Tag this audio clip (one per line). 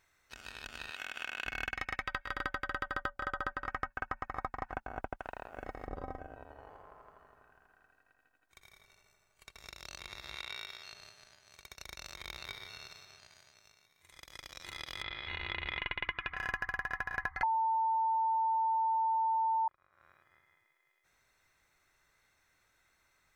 weird
Space
Alien
design
digital
fx
Futuristic-Machines
sound
sfx
UFO
Mechanical
Stone
sci-fi
soundeffect
abstract
sound-design
lo-fi
electric
effect
peb
Electronic
Noise
sounddesign
Futuristic
Spacecraft
strange
loop
future
freaky